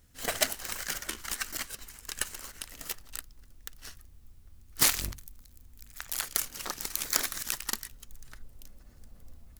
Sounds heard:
crumpling and crinkling